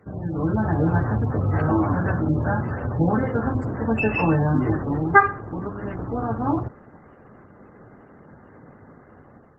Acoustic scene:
bus